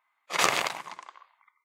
Foley for a bug scurrying along rocks in a glass tank. Quick, high pitched scurry in the pebbles. Made by shaking a plastic jar of almonds.